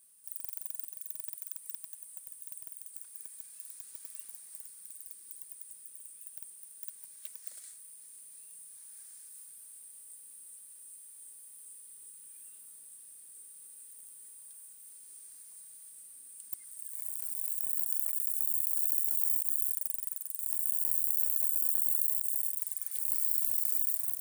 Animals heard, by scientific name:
Conocephalus dorsalis